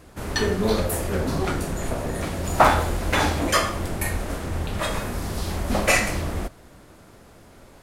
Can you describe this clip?
Traditional restaurant. People talking in Japanese. Cutlery. Clock alarm.
20120807